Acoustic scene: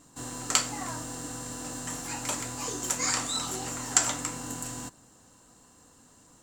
restroom